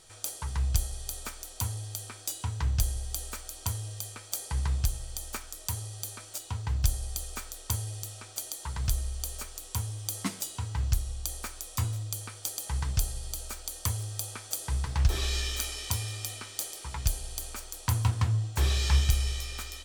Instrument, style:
drum kit, latin